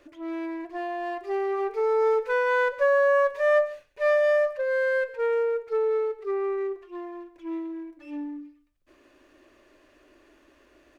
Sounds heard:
wind instrument and woodwind instrument, musical instrument, music